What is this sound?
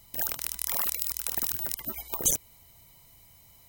vtech circuit bend010
Produce by overdriving, short circuiting, bending and just messing up a v-tech speak and spell typed unit. Very fun easy to mangle with some really interesting results.
broken-toy, circuit-bending, digital, micro, music, noise, speak-and-spell